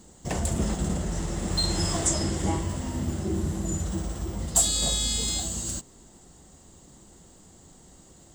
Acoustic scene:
bus